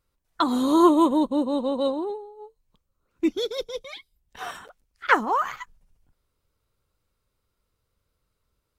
AS069238 awe
voice of user AS069238
amazement, astonishment, awe, voice, woman, wonderment, wordless